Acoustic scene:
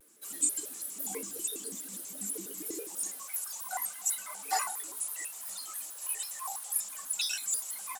restroom